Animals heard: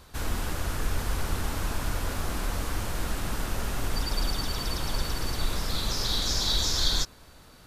Dark-eyed Junco, Ovenbird